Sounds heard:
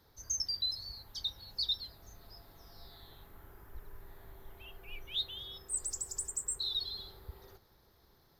bird vocalization and bird call and bird song, bird, wild animals, animal